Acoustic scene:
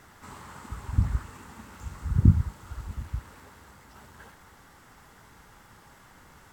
street